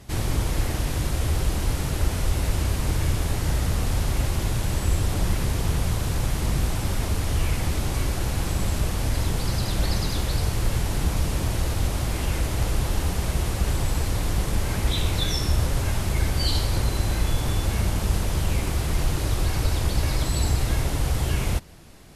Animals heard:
Black-capped Chickadee, Common Yellowthroat, Gray Catbird, White-breasted Nuthatch